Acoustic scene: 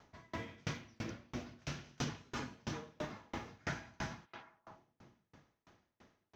crowded indoor